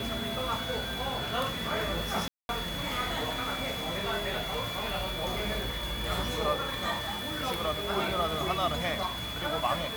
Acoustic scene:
crowded indoor